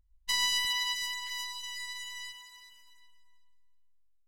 120 Concerta trumpet 04
layer of trumpet
free, loop